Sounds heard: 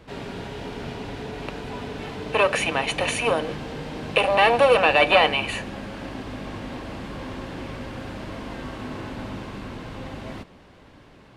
subway and metro and underground, rail transport, vehicle